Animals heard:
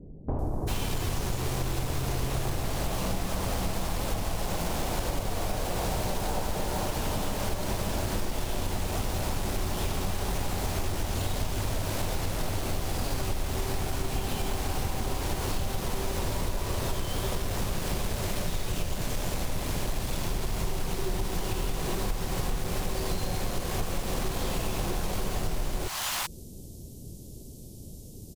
Blackburnian Warbler, Broad-winged Hawk, Eastern Wood pewee, Red-eyed Vireo